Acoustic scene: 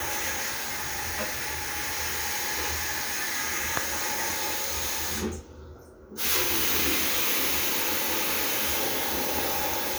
restroom